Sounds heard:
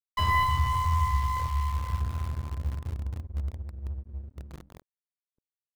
piano, keyboard (musical), musical instrument, music